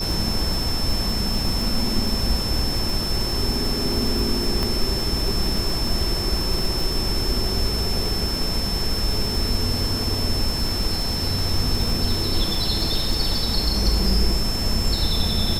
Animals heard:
Black-throated Blue Warbler, Brown Creeper, Ovenbird, Winter Wren